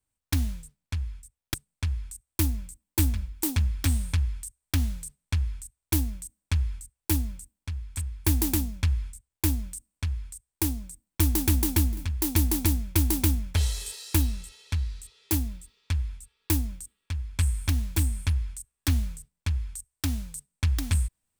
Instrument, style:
drum kit, rock